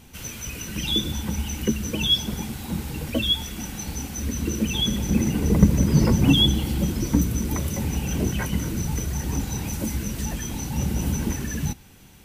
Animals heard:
White-browed Robin-Chat